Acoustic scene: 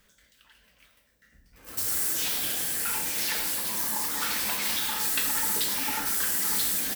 restroom